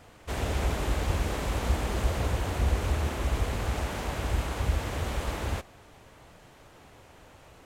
4th Aug 2022 - New Brighton beach on a Windy Day at Flood Tide
The sound of waves on a flat beach during flood tide on a windy day.
Recorded at New Brighton beach in the Mersey Estuary on the Wirral peninsular.
Long waves can be heard sweeping across flat sand towards my position with distant larger waves breaking on a sandbank further out. The tide is coming in, and by the end of the recording the water is a few inches deep around me. There was a strong breeze whipping up the waves in the estuary, but the zoom dead cat seems to do a good job of minimising the wind noise.
Recording Date - 2022/08/04 - @12:50
recording equipment - Zoom H6 (40% gain)>XYH6 mic (120°) + Zoom dead cat wind screen
Weather - sunny 16°C - North-Westerly wind (strong breeze)
Post processing
Low cut - 72 Hz (12 db)
High Shelf - 1800 hz - 3 db
Normalised to -3 dbfs
Fade in/out (3 secs)
Beach, Estuary, Flood, H6, Liverpool, Mersey, Ocean, Sea, Tide, Water, Waves, Wind, Windy, XY